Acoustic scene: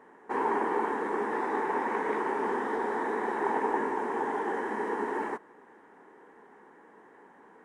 street